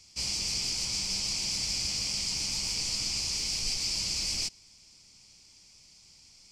130719 Brela SmallRoad R 4824
Surround recording of a small country road near the Croatian town of Brela. It is a sizzling hot summer noon, crickets are chirping, several cars can be heard driving by the recorder, which is situated on the side of the road, facing the road at a height of approx. 1.5m.
Recorded with a Zoom H2.
This file contains the rear channels, recorded with a mic-dispersion of 120°